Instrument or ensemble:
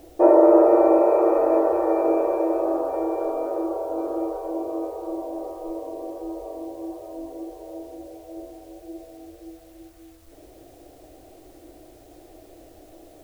suspended cymbal